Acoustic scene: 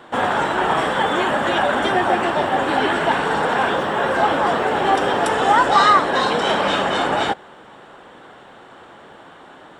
park